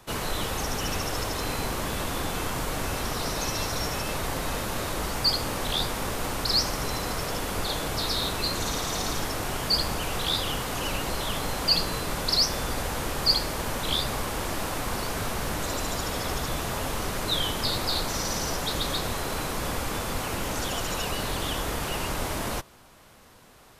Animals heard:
Dusky Flycatcher, Fox Sparrow, MacGillivray's Warbler, Mountain Chickadee, Red-breasted Nuthatch, Western Tanager